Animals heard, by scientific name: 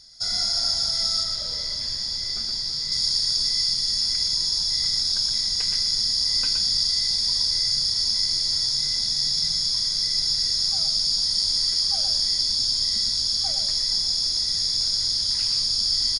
Physalaemus cuvieri